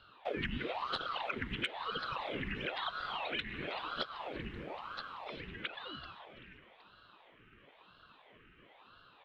fog swallow08mar2005
violet-green-swallow, tachycineta-thalassina